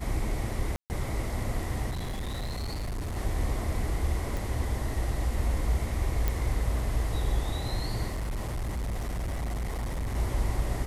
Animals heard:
Eastern Wood-Pewee